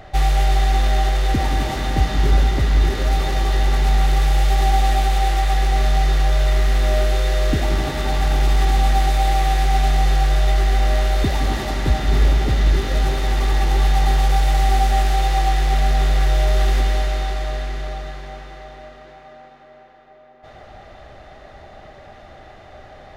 metal pads
Synthesized droning bass / pad.
Made with Native Instrument Massive.
ambient, artificial, bass, distorted, drone, pad, space, synthesized